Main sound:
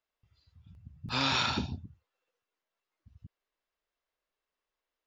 sigh